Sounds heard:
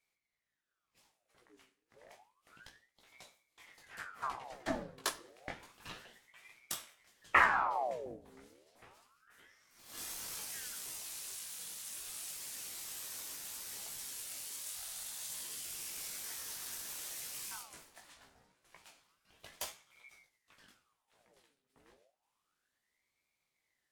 door open close, footsteps, light switch, running water